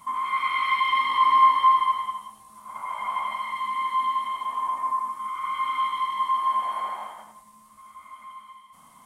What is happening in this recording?
Ghostly C Note
A recording of a piano playing a C note, paulstretched into an ambient soundscape.
ambient, C, ghost, ghostly, note